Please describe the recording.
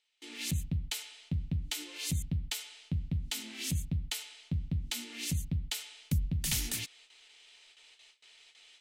Short Hip-Hop Song
Great for ads, transitions, intros, or logos! Enjoy!
Made in GarageBand
Ad, Chill, Commercial, Hip-Hop, Intro, Logo, Pop, Rap